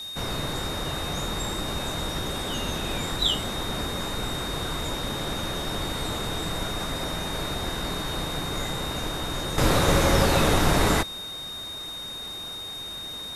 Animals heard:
Golden-faced Tyrannulet